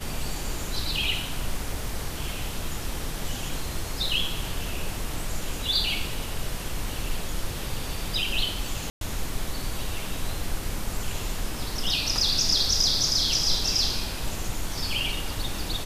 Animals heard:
Black-capped Chickadee, Eastern Wood pewee, Ovenbird, Red-eyed Vireo